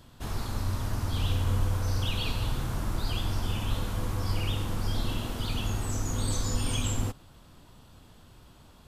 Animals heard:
Blackburnian Warbler, Red-eyed Vireo